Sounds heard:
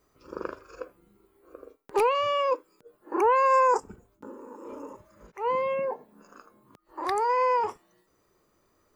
meow, purr, cat, domestic animals and pets, animal